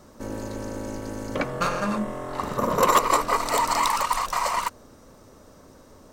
The process of a Keurig
coffee, keurig, Pour, off